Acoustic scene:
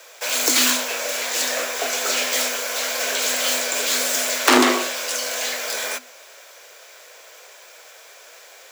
restroom